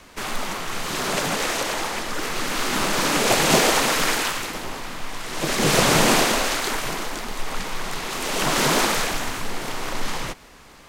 Surf loop 03-selection
lake-michigan, surf, waves